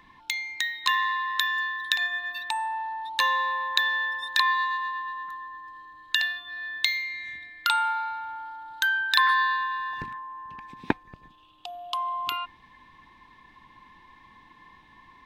glockenspiel (made by "Sankyo, Japan") playing "Jingle bells")
jingle-bells, glockenspiel